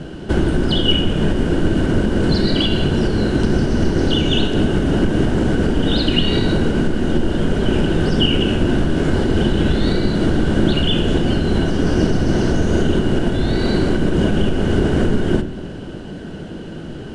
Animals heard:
Black-throated Blue Warbler, Hermit Thrush, Red-eyed Vireo